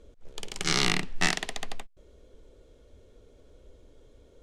Bench Creak 2
Sound of an old wooden bench creaking
Wooden, Bench